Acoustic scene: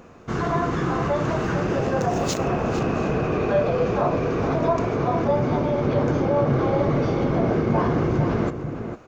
subway